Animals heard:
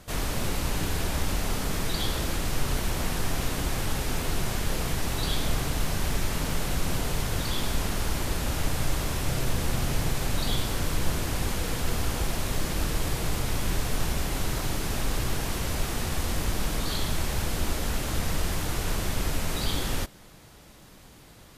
Yellow-bellied Flycatcher